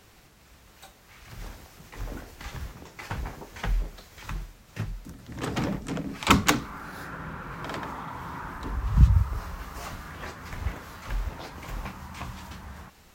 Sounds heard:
footsteps, window open close